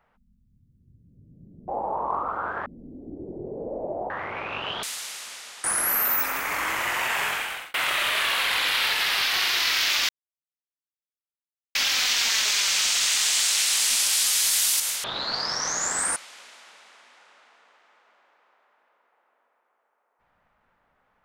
Riser Noise 03b
Riser made with Massive in Reaper. Eight bars long.